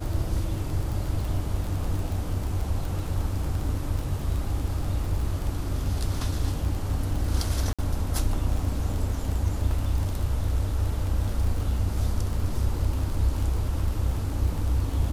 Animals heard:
Black-and-white Warbler, Red-eyed Vireo